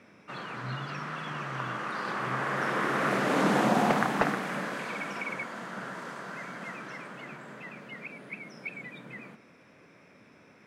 VHC S Traffic Canyon Morning 001
I stopped and recorded Los Angeles canyon traffic on my way to work. Nice selection of engines, cars, etc. Was on a hill, so engines pull harder going one way than the other.
Recorded with: Sound Devices 702t, Beyer Dynamic MC930 mics
city, drive, driving, morning